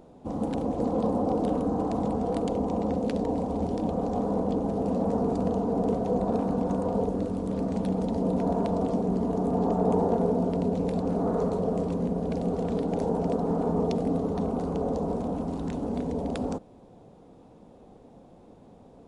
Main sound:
airplane